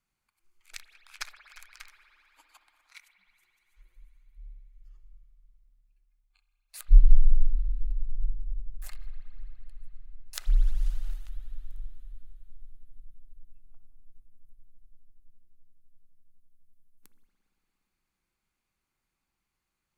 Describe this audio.
Various sounds from a small box of matches.